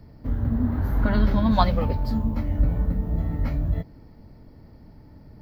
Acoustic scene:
car